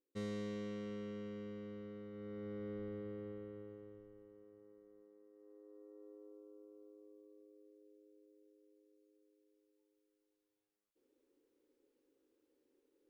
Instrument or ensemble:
harpsichord